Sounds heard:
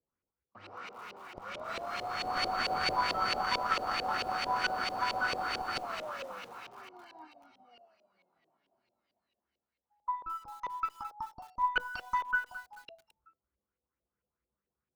phone ringing, vacuum cleaner